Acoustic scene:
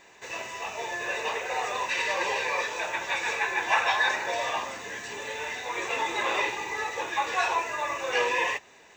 restaurant